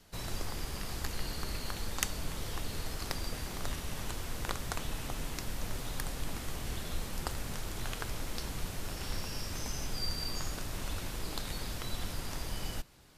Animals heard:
Black-throated Green Warbler, Red-eyed Vireo, Winter Wren